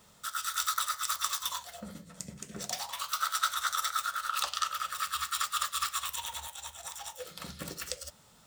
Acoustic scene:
restroom